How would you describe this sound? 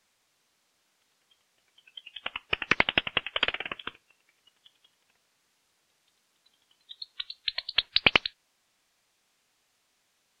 Bats in East Finchley London
Recorded outside my back door on a warm summer's evening.